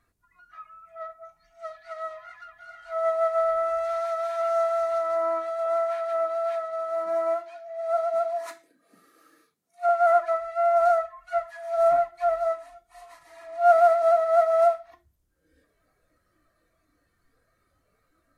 Kaval Play 07
Recording of an improvised play with Macedonian Kaval